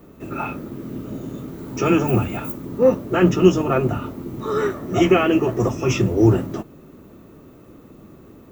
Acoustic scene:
car